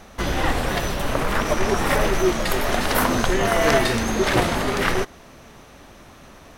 Street market on the Helvetiaplatz in Zurich
fleamarket, gravel, gravelspace, h1, helvetiaplatz, market, outdoor, people, selling, stereo, street, switzerland, talking, wave, zoom, zurich